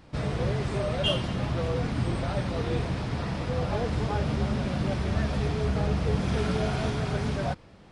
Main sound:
bus